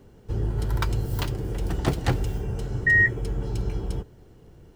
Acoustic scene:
car